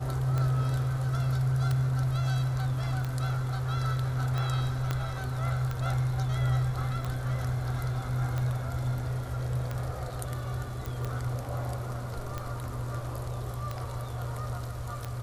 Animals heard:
Canada Goose, Red-winged Blackbird